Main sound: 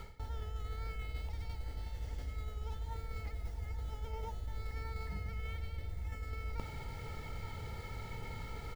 mosquito